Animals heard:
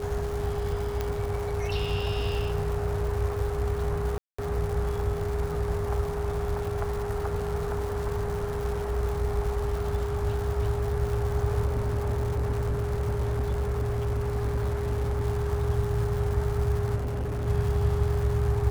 Downy Woodpecker, Red-winged Blackbird, White-breasted Nuthatch